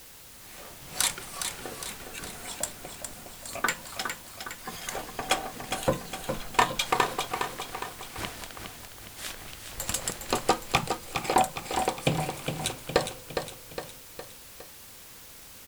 Joxa med galgar
The sound of me pulling on some coathangers.